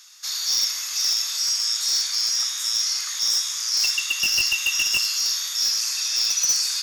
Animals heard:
Hauxwell's Thrush, Little Tinamou